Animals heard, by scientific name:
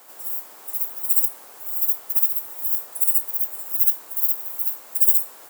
Pholidoptera griseoaptera